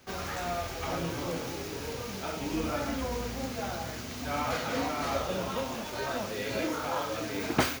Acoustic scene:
restaurant